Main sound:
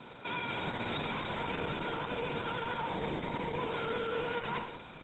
mosquito